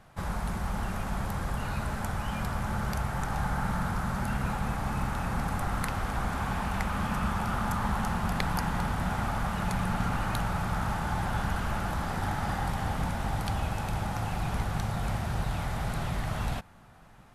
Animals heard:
American Robin, Northern Cardinal, Tufted Titmouse